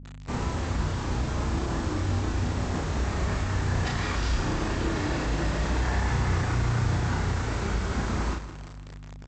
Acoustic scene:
residential area